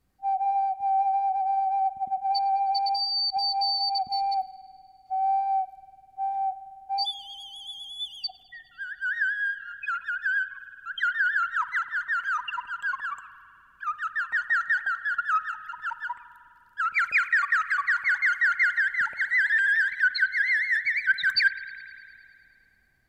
Bird Water Whistle
Making noises with a whistle filled with water. Recorded with a Zoom H2
flute, instrument, music, musical, warble, warbling, water, whistle